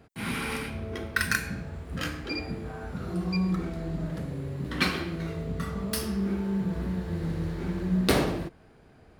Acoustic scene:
cafe